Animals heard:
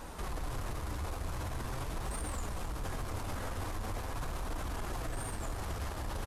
unidentified bird